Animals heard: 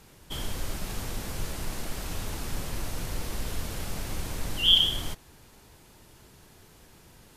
Veery